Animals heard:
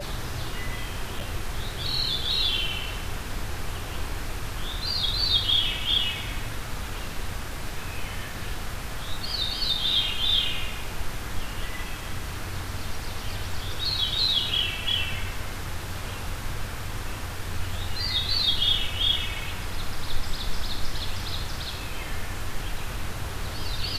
Ovenbird, Veery, Wood Thrush